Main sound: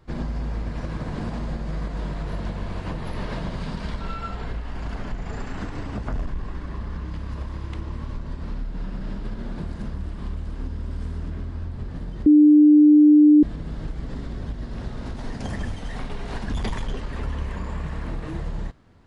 truck